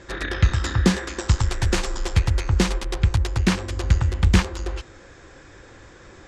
138 bpm drum loop
dnb, drillnbass, drum, drumandbass, drumnbass, drums